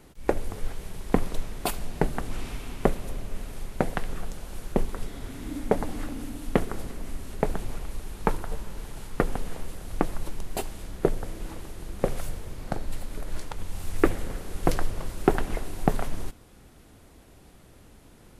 steps in church
church, empty, steps